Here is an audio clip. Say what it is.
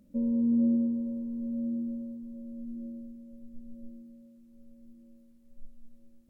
Gong (Vietnam, small) 01
Vietnamese gong about 30cm ⌀. Recorded with an Oktava MK-012-01.
Vietnam, metal, percussion, gong